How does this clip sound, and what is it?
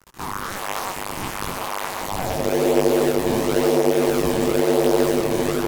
ECU-(A-XX)46
Cold, Qos, Fraser, Weather